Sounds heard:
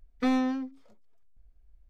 wind instrument and woodwind instrument, musical instrument, music